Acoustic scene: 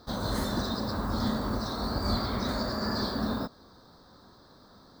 residential area